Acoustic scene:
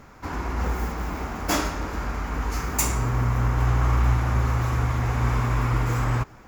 cafe